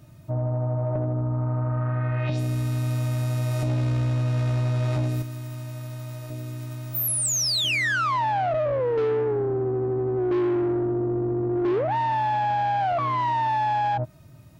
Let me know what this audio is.
annoying cwejman sounds
An edited collection of clips from a session on my Cwejman S1 modular analogue synth.
analogue, modular, cwejman, analog, lfo, synth, insane, pulsing, bass, crazy